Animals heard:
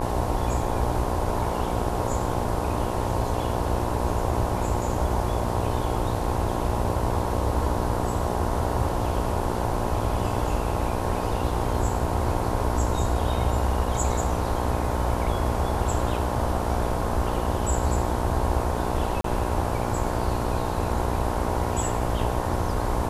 unidentified bird